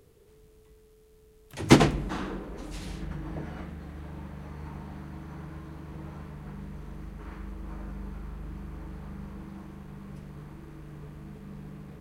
Take this elevator to visit the music technology group.